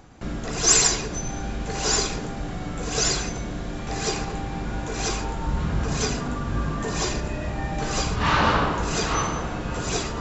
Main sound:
slide rail